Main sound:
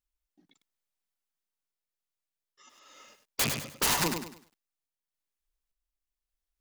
cough